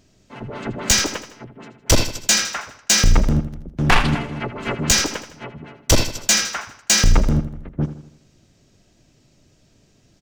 Massive Loop -42
An experimental loop with a minimal touch created with Massive within Reaktor from Native Instruments. Mastered with several plugins within Wavelab.
drumloop, loop